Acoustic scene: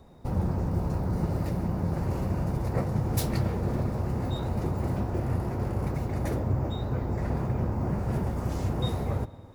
bus